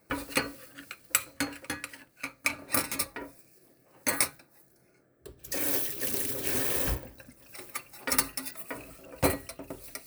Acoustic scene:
kitchen